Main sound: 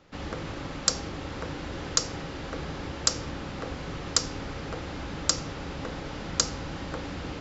valve